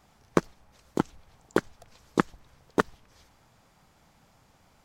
stamping on the street
stamping in lockstep on the street including some squeaky noise from the shoes